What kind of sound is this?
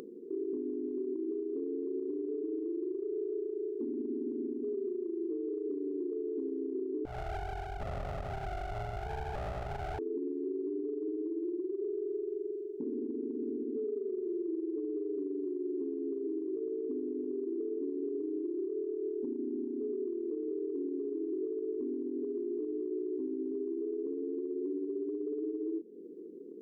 Whitney Music Box, Variation 6.
In this variation the 48 dots are arranged to trigger microtonal pitches in one octave.
Music generated using my own syd synthesis software.
whitney, wmb, microtones, jsyd, whitneymusicbox, processmusic